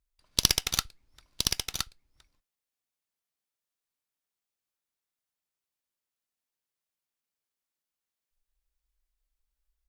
OWI Leveraction
lever action rifle cocking
shotgun, rifle, cowboy, western, cocking, lever-action